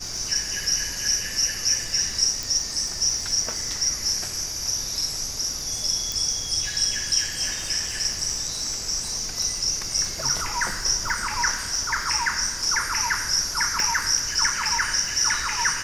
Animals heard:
Amazonian Grosbeak, Black-faced Antthrush, Solitary Black Cacique, Thrush-like Wren